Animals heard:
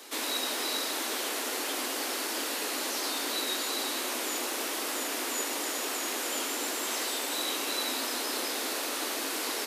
Golden-crowned Kinglet, Mountain Chickadee, Western Tanager, Yellow-rumped Warbler